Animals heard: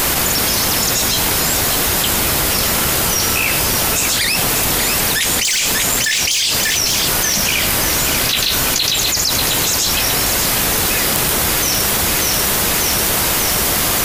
Gray-backed Camaroptera, White-browed Sparrow-Weaver